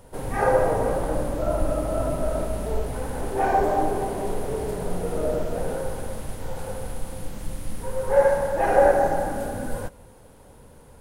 stray dogs
A very common street summer night ambiance for a street in Bucharest. You can also hear the crickets sounds.
night, bucharest, barking, dogs, crickets, street